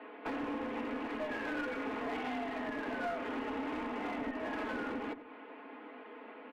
Sounds on a NYC street. Recorded with iPhone 4S internal mic.